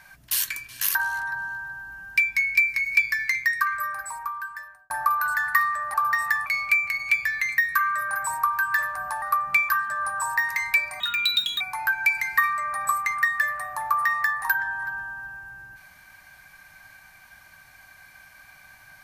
An automatic music box playing Beethoven's Fur Elise. Recorded with an iPhone, added compression and a little tape echo.